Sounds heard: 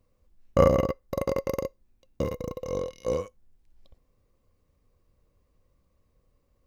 burping and eructation